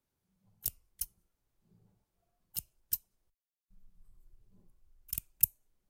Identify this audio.
The sound of my thread snips being used. Useful for scissor cutting sound effect!